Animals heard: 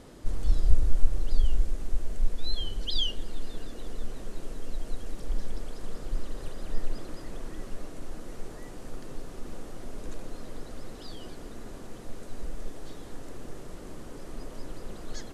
Hawaii Amakihi